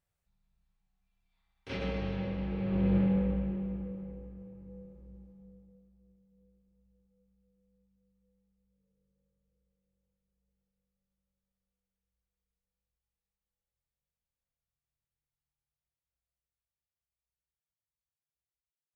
various metal impact sounds I recorded in a playground using piezo mics, with added reverb.
Piezo-> Piezo buffer-> Sony PCM M10.